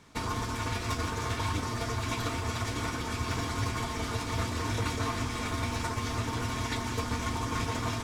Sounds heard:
engine